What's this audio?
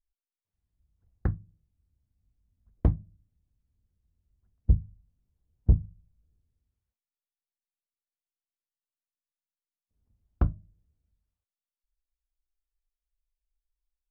Pounding on glass
Someone pounding against a glass window
foley, glass, pounding